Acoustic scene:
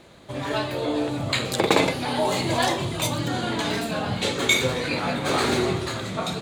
restaurant